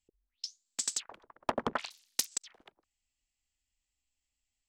it sounds underwater....
analouge, dolphin, drumloop, filtered, glitch, korg, monotron, underwater